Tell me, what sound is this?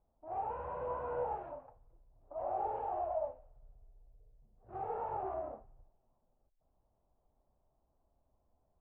Voice elephant
ethnic, elephant, dong, bell, clang, slon, ring, voice, brass, ding, chime